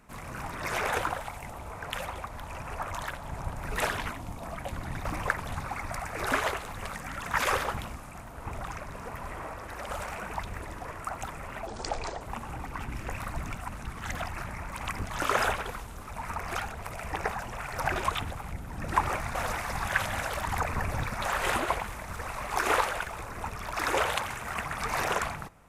Lake water sound
A recording made at Pamvotis lake Ioannina Northwestern Greece.
Greece, waves, water, Pamvotida, nature, field-recording, Lake, Ioannina, Epirus, Pamvotis